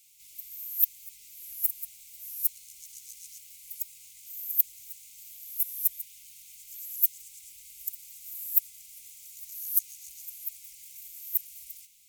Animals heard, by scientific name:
Poecilimon affinis